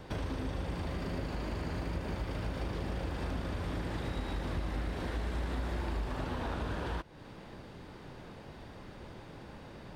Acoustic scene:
street